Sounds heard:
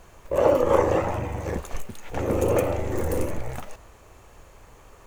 dog, domestic animals and pets, animal